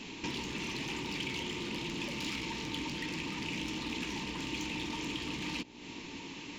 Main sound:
pump